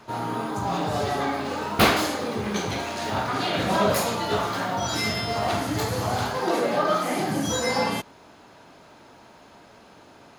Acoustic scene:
cafe